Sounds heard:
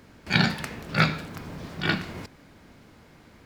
livestock and farm animals and working animals, animal